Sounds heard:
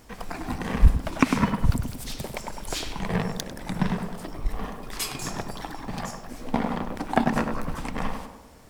livestock and farm animals and working animals, animal